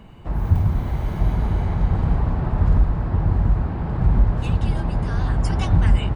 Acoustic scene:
car